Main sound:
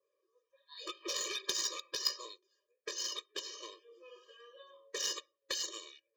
cough